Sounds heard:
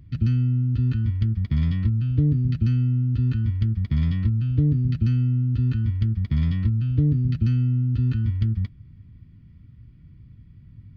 bass guitar, guitar, plucked string instrument, musical instrument, music